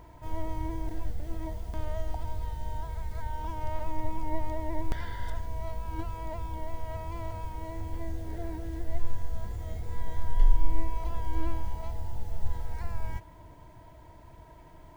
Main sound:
mosquito